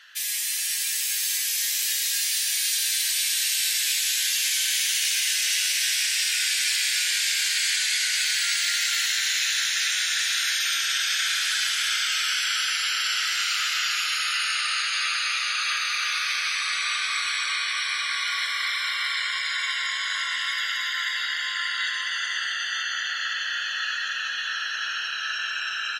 This results in a 'falling pitch' falling from very high.
The last 8 instances had varying speeds and have 'negative' speeds towards the end, resulting in the rising pitch in the end.